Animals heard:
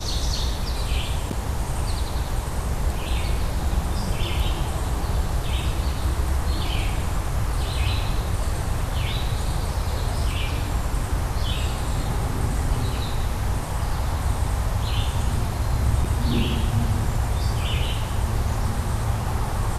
American Goldfinch, Ovenbird, Red-eyed Vireo